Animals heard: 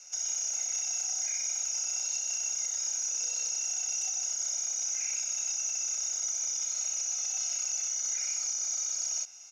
Black-faced Antthrush, Gray-fronted Dove, Great Antshrike